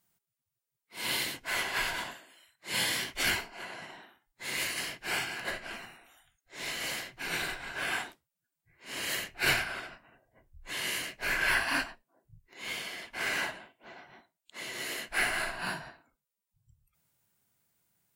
Female Heavy Breathing - In Pain
A recording of a woman breathing hard, as if she is in a great deal of pain.